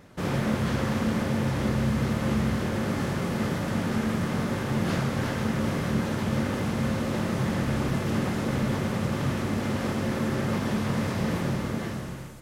Background noise I
Background noise at Tallers building, vending machine area.